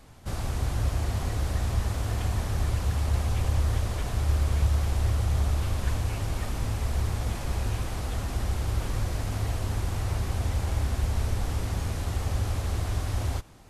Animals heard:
Common Grackle